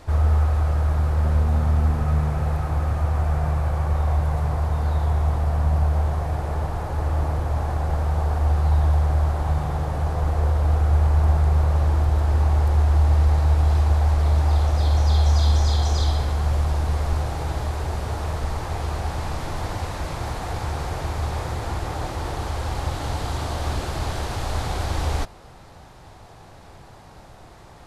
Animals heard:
Ovenbird, Red-winged Blackbird